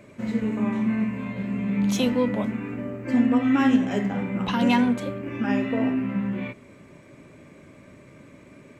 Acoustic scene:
cafe